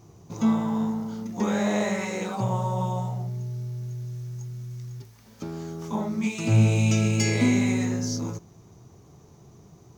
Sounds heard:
acoustic guitar, guitar, plucked string instrument, musical instrument, music